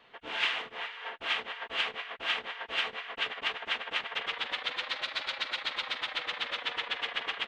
My First Attempt at Creating A Dubstep Sound. A Total mess of a sound. Download if you dare.
DarkArx